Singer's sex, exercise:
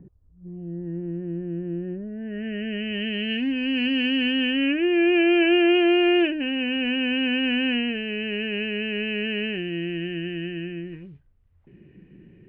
male, arpeggios